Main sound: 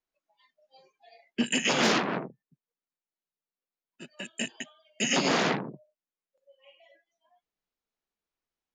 throat clearing